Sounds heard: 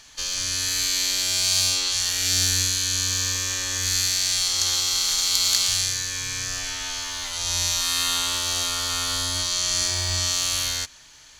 domestic sounds and home sounds